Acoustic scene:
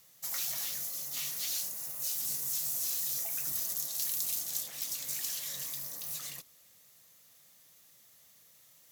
restroom